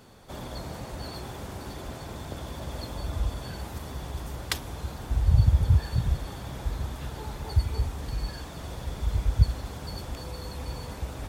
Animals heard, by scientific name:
Ornebius aperta